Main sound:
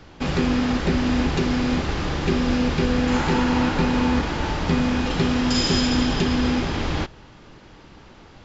slide rail